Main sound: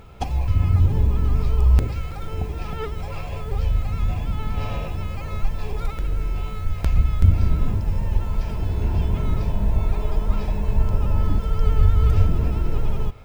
mosquito